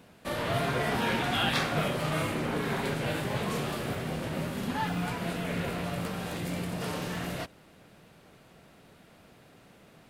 walking charlotte airport c concourse
Walking through the C concourse of Charlotte, NC airport. There are lots of people around, some announcements, even a piano. Recorded with binaural mics (MS-TFB-2 into a modified Marantz PMD661) so best if you listen on headphones probably.
airplane, airport, alert, announcement, binaural, CLT, field-recording, geotagged, inside, north-carolina, people, phonography, soundscape, travel, voices